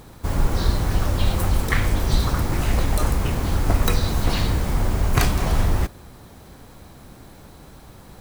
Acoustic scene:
park